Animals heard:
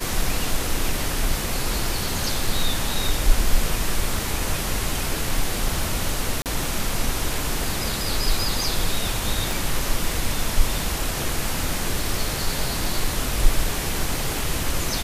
Mountain Chickadee, Yellow-rumped Warbler